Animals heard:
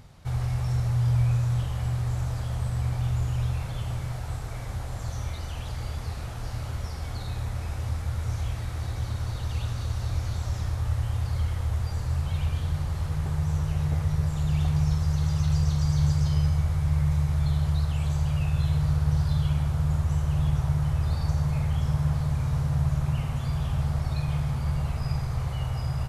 Gray Catbird, Ovenbird, Red-eyed Vireo